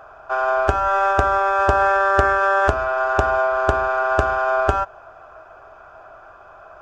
protoplasto jędrzej lichota
Piece of sound production made by my student Jędrzej Lichota. He paricipates in Ethnological Workshops. Anthropology of sound that I conduct in the Department of Ethnology and Cultural Ethnology at AMU in Poznań.
ambience, anthropology-of-sound, music, Pozna, synth